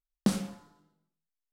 MDV SNARE 001
Heavier real snares phase-matched, layered and processed.
drum, processed, real, rock, sample, snare